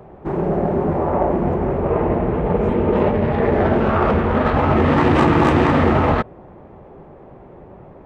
Eurofighter Typhoon. Day before Dunsfold Wings and wheels 2015. What a racket, blew the cobwebs outta the house.